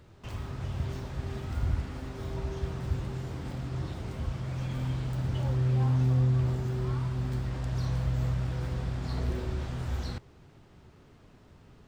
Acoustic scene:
residential area